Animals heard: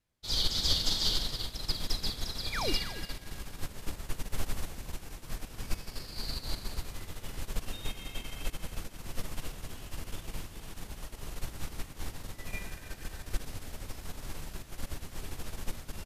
Ovenbird, Pine Warbler, Wood Thrush